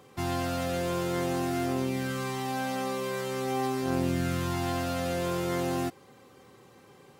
A member of the Alpha loopset, consisting of a set of complementary synth loops. It is:
* In the key of C major, following the chord progression C-F-C-F.